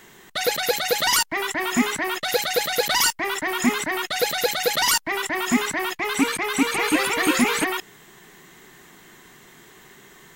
A Clever Cartoon Sound.
strings, cartoon